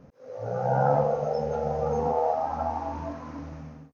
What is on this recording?
Truck on the street